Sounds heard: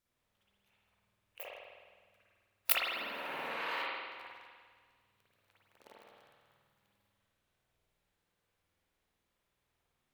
fire